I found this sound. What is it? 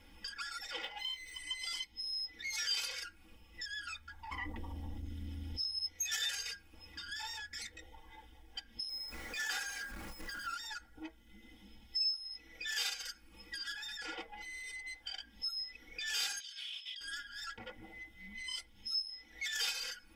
Meat Grinder05M
I recorded these sounds made with a toy meat grinder to simulate a windmill sound in an experimental film I worked on called Thin Ice.Here are some slow squeaks with a toy meat grinder.
squeaking, recorded, 416, dat, metal, mono, using, toy